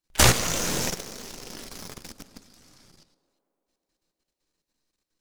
Balloon-Deflate-03
Balloon deflating. Recorded with Zoom H4